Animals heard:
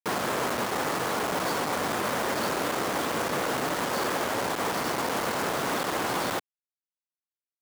Dusky Flycatcher, Fox Sparrow, Mountain Chickadee, Western Tanager